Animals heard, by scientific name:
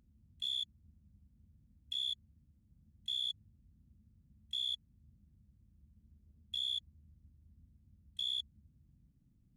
Oecanthus pellucens